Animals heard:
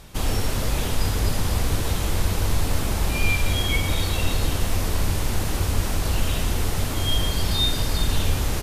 Hermit Thrush, Red-eyed Vireo